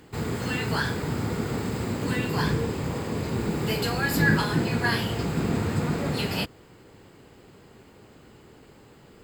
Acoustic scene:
subway